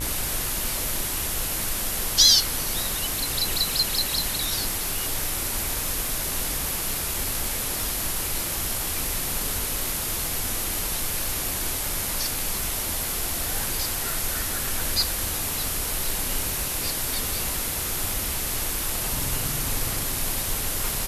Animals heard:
Hawaii Amakihi